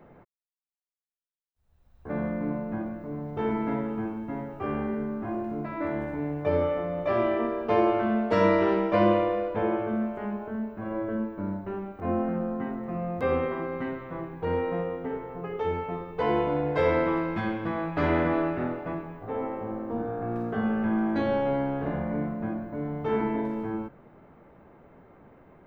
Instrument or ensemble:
solo piano